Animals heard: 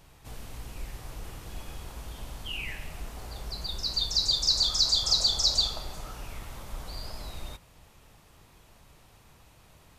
Blue Jay, Eastern Wood pewee, Ovenbird, Veery